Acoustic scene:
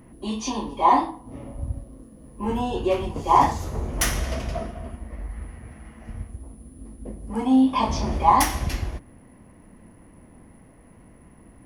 elevator